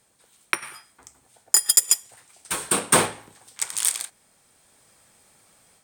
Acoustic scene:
kitchen